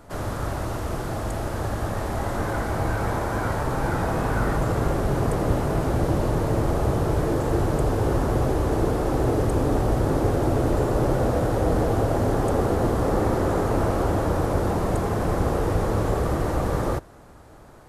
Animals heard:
American Crow